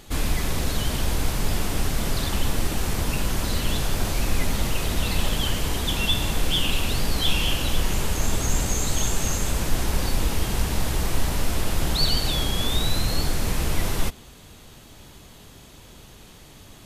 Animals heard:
Black-and-white Warbler, Eastern Wood pewee, Red-eyed Vireo, Rose-breasted Grosbeak, Scarlet Tanager